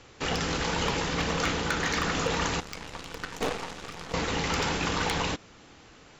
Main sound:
pump